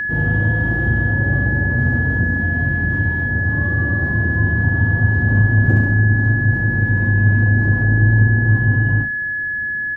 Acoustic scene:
bus